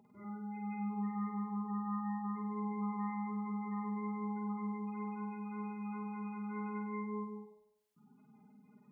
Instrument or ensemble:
cello